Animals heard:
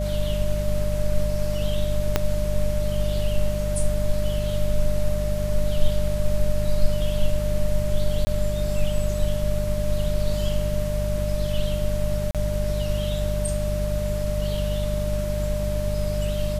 Golden-crowned Kinglet, Red-eyed Vireo